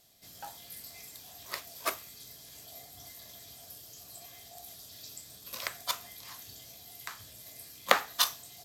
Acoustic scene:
kitchen